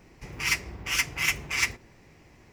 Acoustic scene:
park